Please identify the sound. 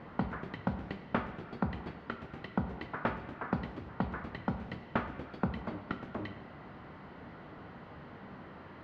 HH filter3
FX, filter